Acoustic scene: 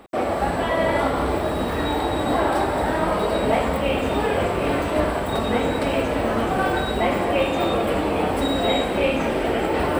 subway station